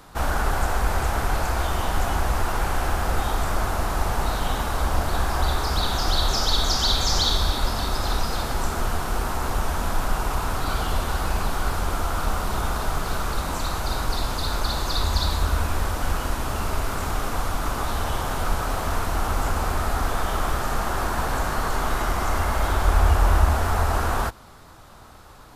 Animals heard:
Ovenbird, Red-eyed Vireo